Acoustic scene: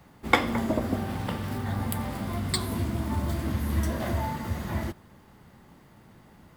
restaurant